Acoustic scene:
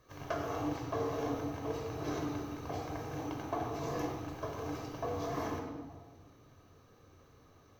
kitchen